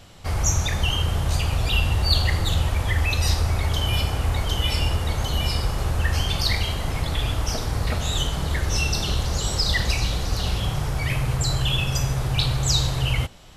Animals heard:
Gray Catbird, Ovenbird